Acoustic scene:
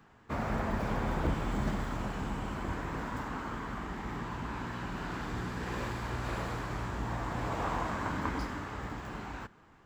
street